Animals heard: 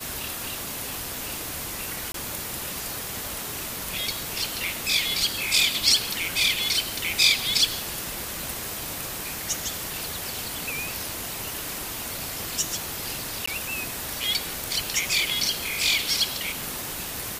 African Gray Flycatcher, Blue-naped Mousebird, Fork-tailed Drongo